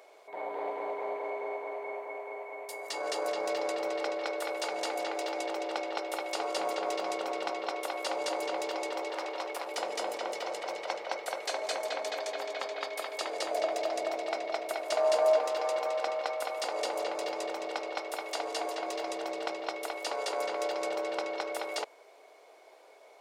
Slow Mellow Suspense (They're Going to Get You!)
This is the send (bus) track from a song I wrote. It would be useful in spooky moments. When the drums kick in, you can imagine that a person's fears (which they had been pondering) are suddenly coming true and you are being chased, or running away, trying to get away from something unpleasant. good luck !